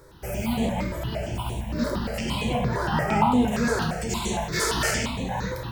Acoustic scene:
restaurant